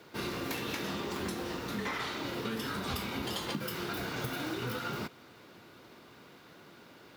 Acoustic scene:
restaurant